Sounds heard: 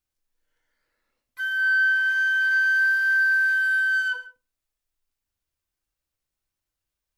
wind instrument and woodwind instrument, musical instrument, music